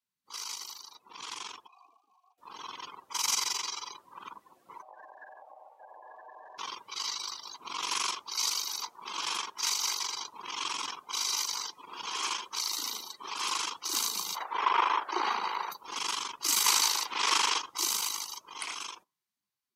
Purring Cat - Schnurrende Katze
Out of my sound archive from my lovely cat Speedy (R.I.P)
Purring, Cat, Animal